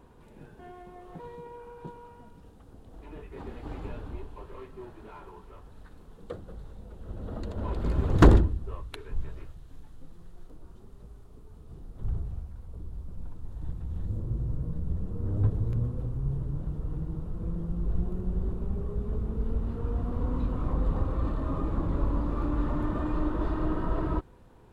Budapest Metro Line 2. The subway cars recorded in higher quality by MP3 player.